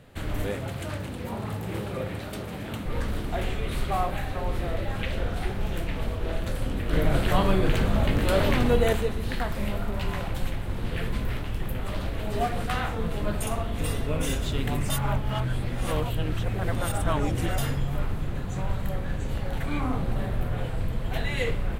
dubai goldmarket
walking a touristmarket in Dubai... I suddenly have a lot of friends.
arabian, buying, chatting, field-recording, market, merchandise, people, selling, talking